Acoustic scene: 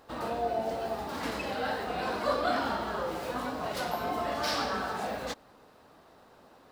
cafe